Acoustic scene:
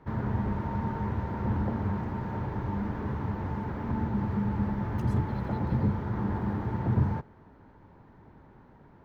car